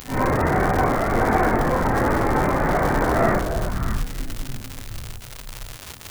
THE REAL VIRUS 12 - FUZZBAZZPHLANGE -C0
This is a fuzzy bass sound with some flanging. All done on my Virus TI. Sequencing done within Cubase 5, audio editing within Wavelab 6.
bass, flange, lead, multisample